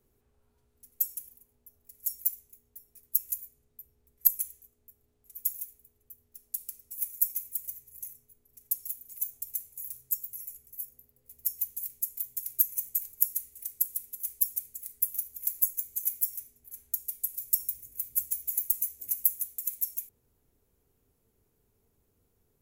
Keys in a key ring used to make samba rhythm.
Recorded with Zoom H5n